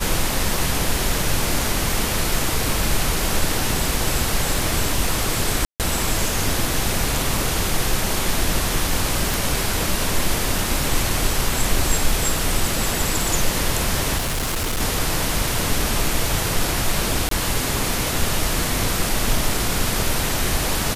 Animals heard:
Golden-crowned Kinglet